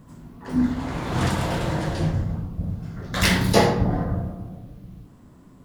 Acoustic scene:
elevator